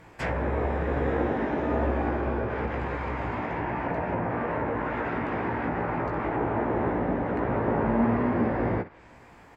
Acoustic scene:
street